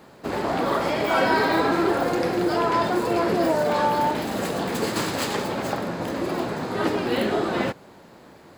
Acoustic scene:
crowded indoor